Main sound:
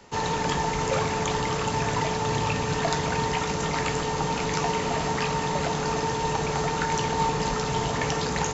pump